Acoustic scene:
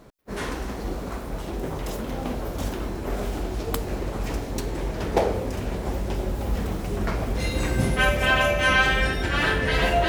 subway station